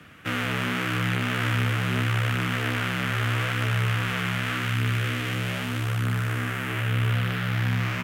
Mag Reese Bass 2
Another 8-second reese bass I made using a synthesizer and various effects. It is in the note of C.
bass, dnb, dubstep, hoover, low, production, reece, reese, stab, synth, techno